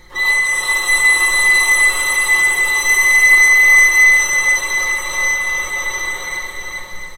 violin arco non vib B5
violin arco non vibrato
arco, non, vibrato, violin